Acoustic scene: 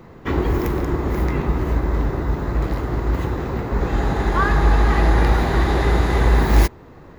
residential area